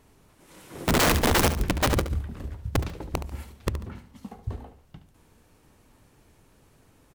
tumble downstairs a
In an attempt to capture the sound of a person falling quite painfully, we tipped a box of shoes down the stairs. Add a cheap condenser mic into the mix and this is what you get. Enjoy!
down, downstairs, fall, foley, painful, recording, shoes, stairs, tumble